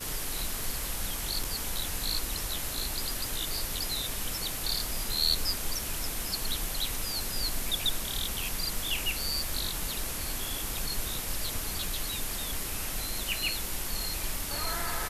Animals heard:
Erckel's Francolin, Eurasian Skylark